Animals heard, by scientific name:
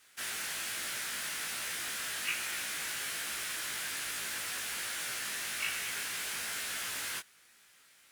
Barbitistes serricauda